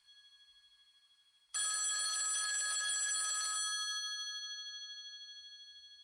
FX LuMu cellphone ringtone Huawei Y6 fx old phone
Cellphone ringtone
Model: Huawei Y6
Recorded in studio with Sennheiser MKH416 through Sound Devices 722
Check out the whole pack!
mobile-phone, bells, cellphone, ringtone, phone, Huawei-Y6, old